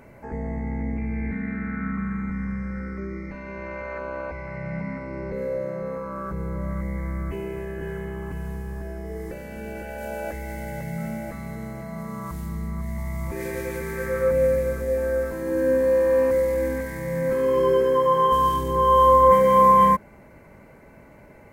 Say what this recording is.
Short tune I made while messing around with music for podcasting. All made in ProTools.
Transition, Ambiance, Ambient, mood, atmosphere, Sound-Design, Loop, Podcast